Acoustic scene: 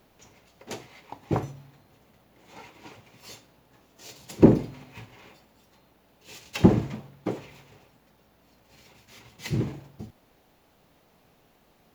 kitchen